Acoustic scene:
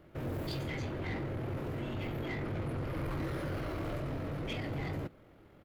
elevator